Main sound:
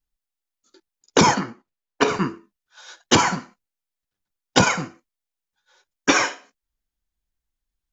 cough